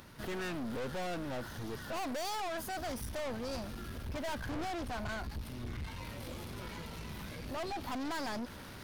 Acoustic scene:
park